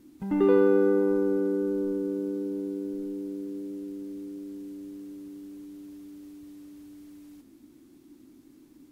Tape El Guitar 18
Lo-fi tape samples at your disposal.
collab-2, el, guitar, Jordan-Mills, lo-fi, lofi, mojomills, tape, vintage